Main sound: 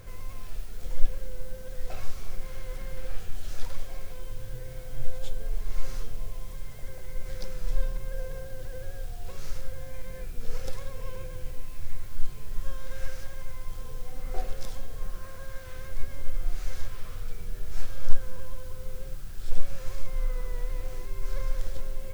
mosquito